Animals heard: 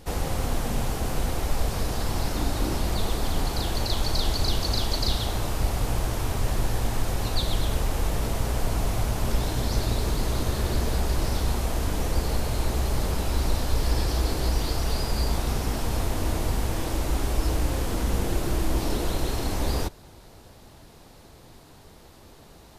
American Goldfinch, Ovenbird